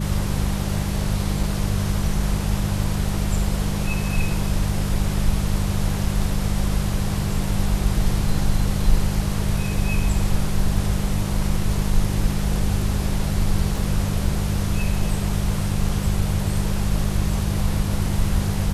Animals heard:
Tufted Titmouse